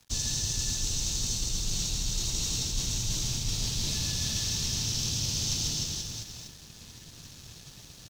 Very noisy cicadas in my front yard. No mechanical noises except for a truck driving by about 35 seconds through. Some birds chirping and dogs barking in the background.
bird, cicada, dog, field-recording, outdoors, outside